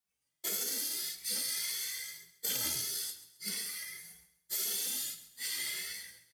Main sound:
sniff